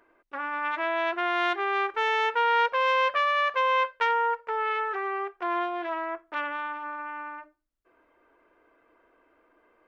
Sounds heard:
trumpet, brass instrument, musical instrument, music